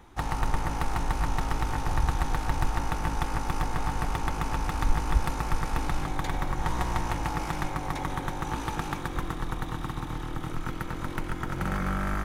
Recorded during riding by attaching a Zoom H4n at my left leg. The xy-Microphone pointed vertically direction to the seat/engine, so no spectacular stereo-sound, but different sound timbre on L/R. The exhaust had a rusted hole so it's not the original Vespa-Sound but more rough. Different styles of driving. Including starter and switching off. No Sound editing was made, so maybe you like to filter away low frequencies (some little wind was behind the shield).